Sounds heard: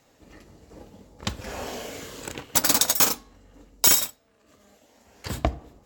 cutlery dishes, running water, wardrobe drawer open close